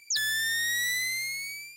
A recreation of the night vision sound effect from Splinter Cell.
Made in Audacity.
Hunting trolls since 2016!
BTC: 36C8sWgTMU9x1HA4kFxYouK4uST7C2seBB
BAT: 0x45FC0Bb9Ca1a2DA39b127745924B961E831de2b1
LBC: bZ82217mTcDtXZm7SF7QsnSVWG9L87vo23